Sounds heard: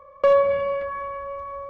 piano, keyboard (musical), musical instrument, music